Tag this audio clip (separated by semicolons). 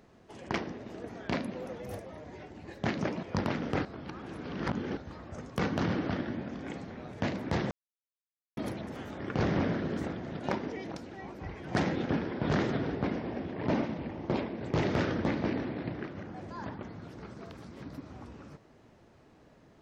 city; fireworks; loud; bang; pyrotechnics; walking; crowd; field-recording; gunshots; explosions